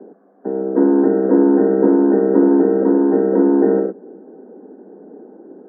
Scary Piano
Closer, Scary, Haunted, Horror, piano, Old, Creepy, Getting